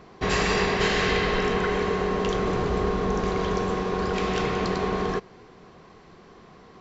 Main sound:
pump